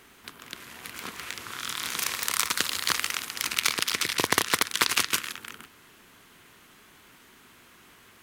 Fist clenching 1
block, clench, clenching, creaking, fist, hit, kick, leather, melee, punch